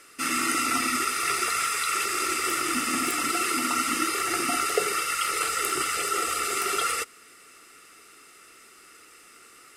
Tap water-20120409-212954
Tap water running with economizer, at different temperatures and pressures. Includes tube gurgling when turned off. Recorded with Tascam DR-40 internal mics Stereo X-Y.